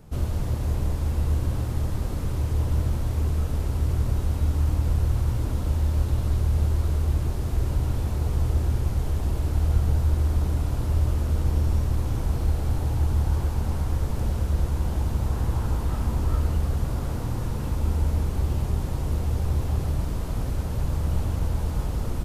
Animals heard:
Black-throated Green Warbler